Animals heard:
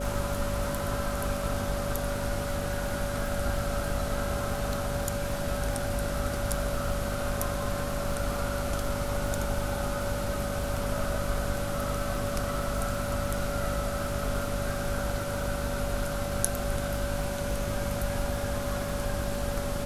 Canada Goose